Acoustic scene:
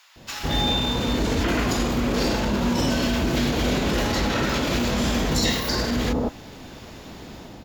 restaurant